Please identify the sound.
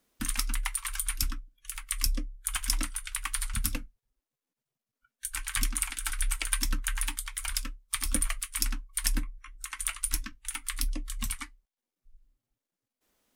Keyboard Typing
typing, Keyboard